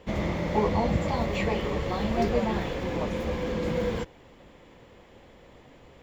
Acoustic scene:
subway